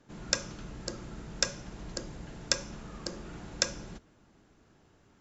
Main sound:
valve